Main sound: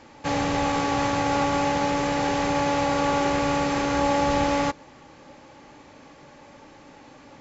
fan